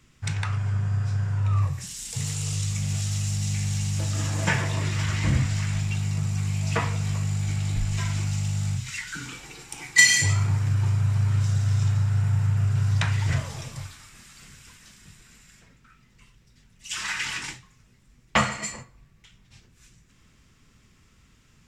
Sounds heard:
coffee machine, cutlery dishes, running water